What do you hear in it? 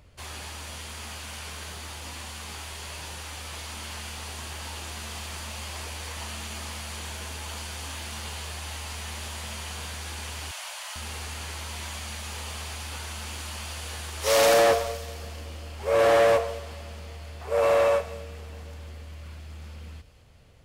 geneva lake boat on departure from lausanne
departure of a paddle steamer boat from CGN fleet on lake leman.
boat, field-recording, paddle, steamer